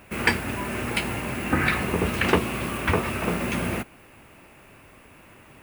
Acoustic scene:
restaurant